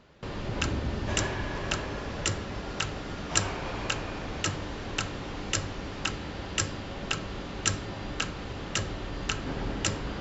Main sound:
valve